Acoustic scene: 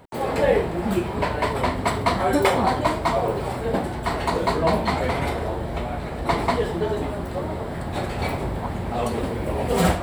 restaurant